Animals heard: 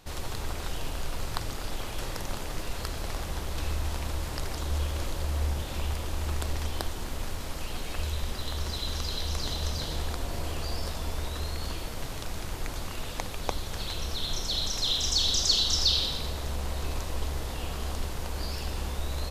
Eastern Wood pewee, Ovenbird, Red-eyed Vireo